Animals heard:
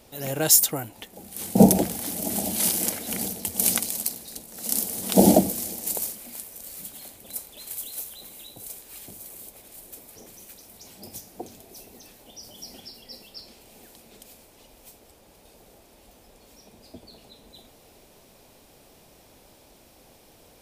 Brown Woodland-Warbler